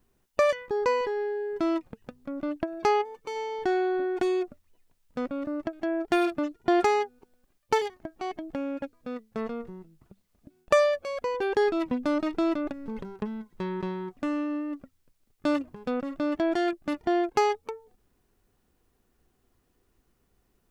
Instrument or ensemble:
acoustic guitar